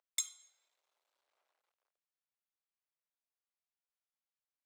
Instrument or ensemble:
triangles